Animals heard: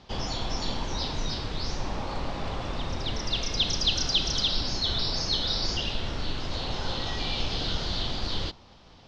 American Crow, Common Yellowthroat, Eastern Wood pewee, Indigo Bunting, Ovenbird, Red-eyed Vireo, Wood Thrush